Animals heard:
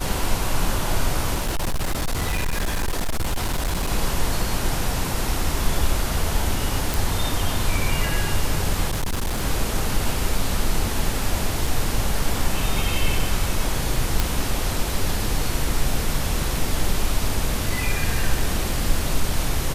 Wood Thrush